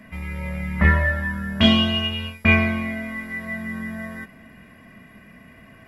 hauptteil fx2
harmonies with fx for sampling.
an1-x, freehand, played, syntheline, yamaha